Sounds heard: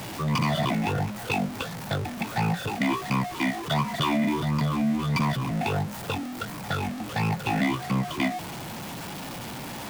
bass guitar, guitar, plucked string instrument, musical instrument, music